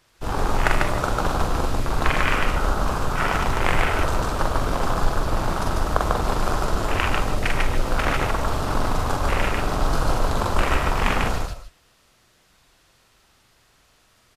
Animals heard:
American Crow